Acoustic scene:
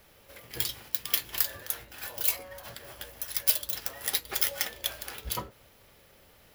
kitchen